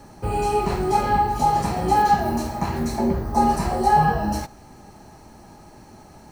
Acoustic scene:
cafe